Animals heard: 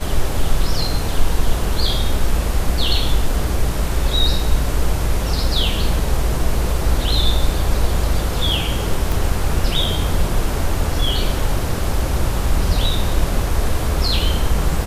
Blue-headed Vireo, Ovenbird